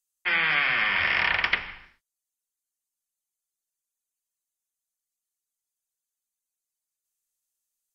Director of "Rodky Horror Show" wanted a spooky sound effect when Riff Raff opens door.
door, creaky, spooky, chains